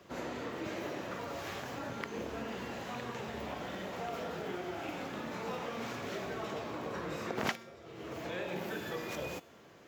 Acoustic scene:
crowded indoor